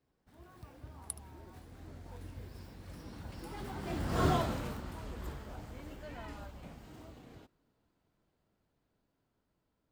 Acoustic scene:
residential area